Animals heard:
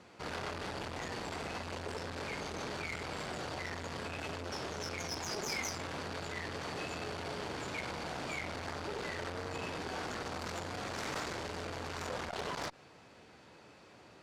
Russet-backed Oropendola, Slate-throated Redstart, Yellow-backed Oriole